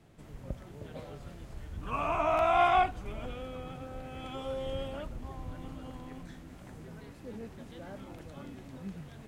Datse Match - Bhutan
Datse (archery) is the national sport of Bhutan. Contestants compete as teams, singing songs of encouragement and using the latest carbon-fiber composite bows. Opponents attempt to distract the bowman with jokes and lewd stories.
Recorded in Paro, Bhutan.
mini-disc
archer, arrow, bow, bowman, shoot, sing, singing, target, traditional